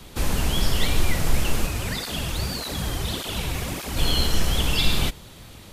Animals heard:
Eastern Wood pewee, Red-eyed Vireo, Rose-breasted Grosbeak